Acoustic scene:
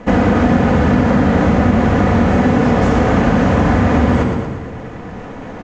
subway station